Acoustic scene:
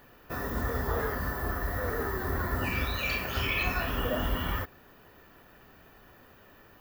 park